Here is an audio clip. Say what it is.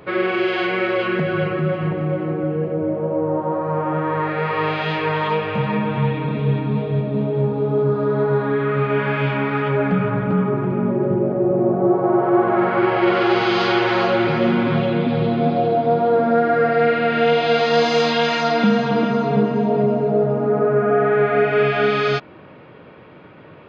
guitar overthesea
electric guitar throw guitar rig software